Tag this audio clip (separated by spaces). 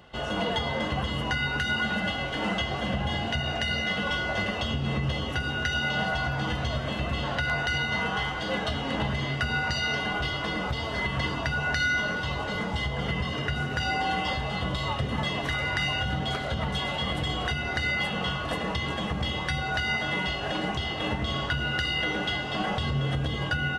instrument asian recording japan field